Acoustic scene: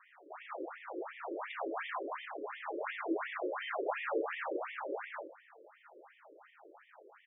bus